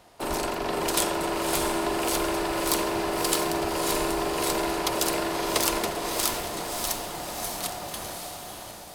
05 - Rewind and turning off projector
Rewind and turning off 16mm projector - Brand: Eiki
Rebobinado y apagado de proyector de 16mm - Marca: Eiki
projector, field-recording, 16mm